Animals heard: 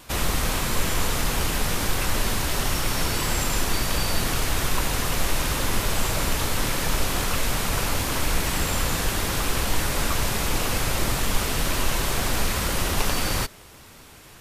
Black-throated Green Warbler, Cedar Waxwing